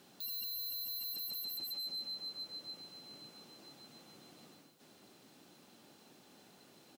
indian bell chime
one single ring of a set of indian finger cymbals. good for when angels get their wings.